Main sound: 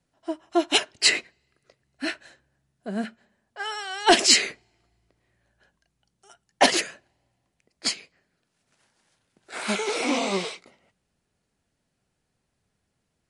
sneeze